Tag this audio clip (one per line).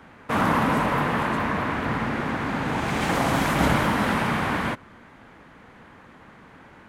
bridge
tower
doppler
traffic
london